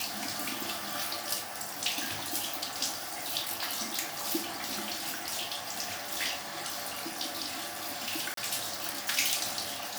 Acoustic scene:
restroom